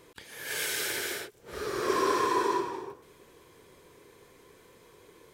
Deep Inhale & Exhale 1
Short Deep breath, Inhale and Exhale, recorded in a treated room with a Blue Yeti USB Mic.
Thank you for using my sound for your project.
inhale, deep-breath, focus, mouth, gasp, stress, exhale, relaxation, breath, breathe, stressed, anxiety, breathing, ambient, relaxed